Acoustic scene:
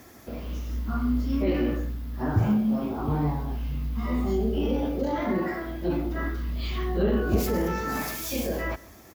crowded indoor